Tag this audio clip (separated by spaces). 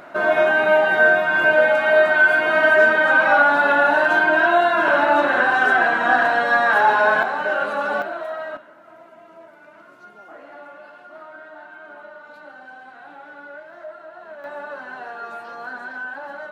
environment field-recording Grandbazaar street tram